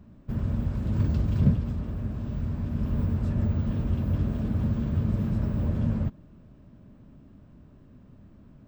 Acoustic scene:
bus